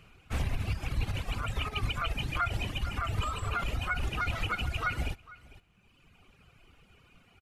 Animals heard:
Canada Goose, Northern Flicker